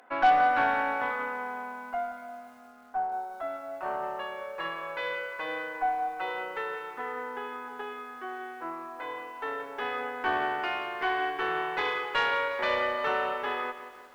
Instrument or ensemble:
solo piano